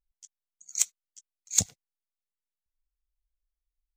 Encendedor (Click)
mechero, lighter, encendedor